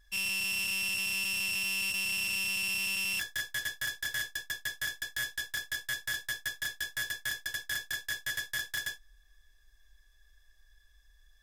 A simple glitch made increasing and manipulating the speed of a percussion timbre.